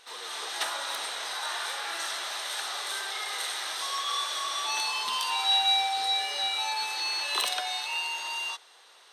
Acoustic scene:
subway station